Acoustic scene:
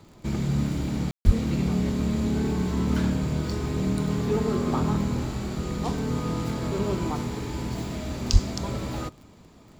cafe